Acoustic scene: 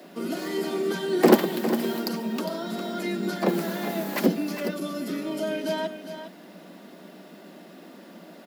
car